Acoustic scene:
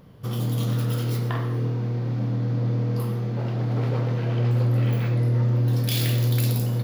restroom